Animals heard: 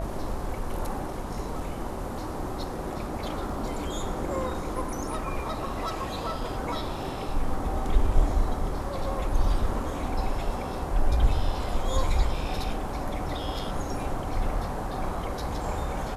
Brown-headed Cowbird, Canada Goose, Common Grackle, Red-winged Blackbird, unidentified bird